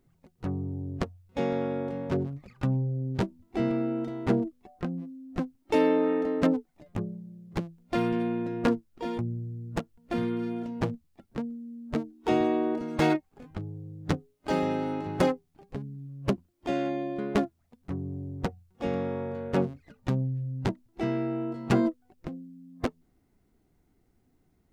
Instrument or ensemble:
acoustic guitar